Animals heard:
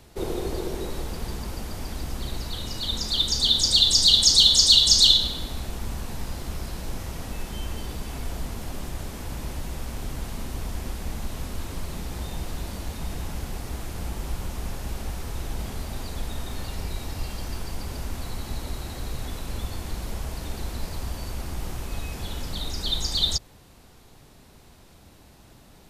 Black-throated Blue Warbler, Hermit Thrush, Ovenbird, Pileated Woodpecker, Winter Wren